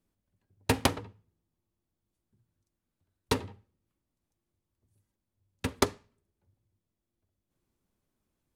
Cupboard door
catering, empty, field-recording, kitchen, sink, stereo, water